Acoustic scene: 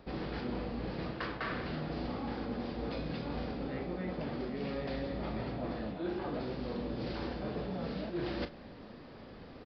cafe